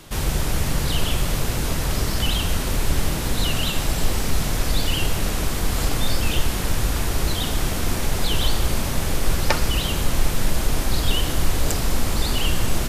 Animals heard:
Red-eyed Vireo